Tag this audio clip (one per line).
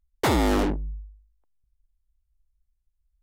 drum
2
kick
gabber
hardcore